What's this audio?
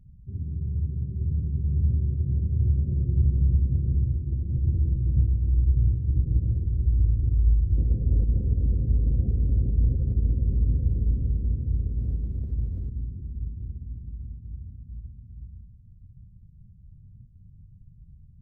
Deep reversed boom (with reverb)
This is a slow, low pitched, boom that has been reversed and reverb effect has been added to it. Perfect for a eerie atmosphere! Created using FL Studio 10, using their kick sound. This is my first sound. Enjoy.
weird, scary, eerie, awake, reverse, horror, deep, atmosphere